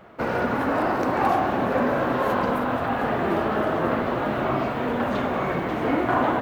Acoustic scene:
crowded indoor